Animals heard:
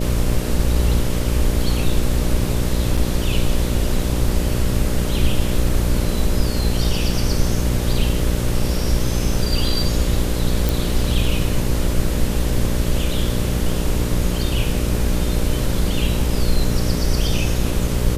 Black-throated Blue Warbler, Black-throated Green Warbler, Red-eyed Vireo